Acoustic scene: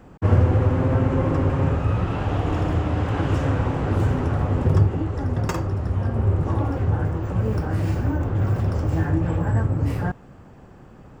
bus